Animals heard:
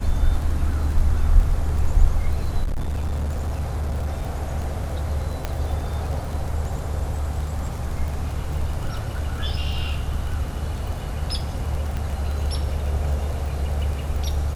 Black-capped Chickadee, Hairy Woodpecker, Northern Flicker, Red-winged Blackbird